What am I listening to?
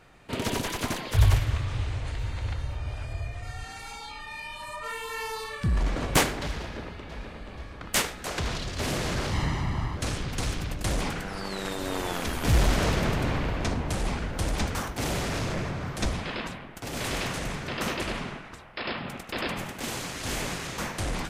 warning! loud! I am not held responsible for any speaker damage that you may face. This sound is a bit longer, and has no scream in it! But it does have a few sirens, and some crickets as background. Check it out at your own risk!